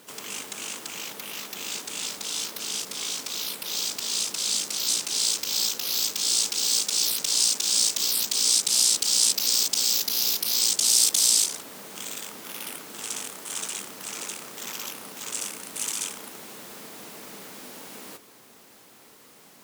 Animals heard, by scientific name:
Chorthippus mollis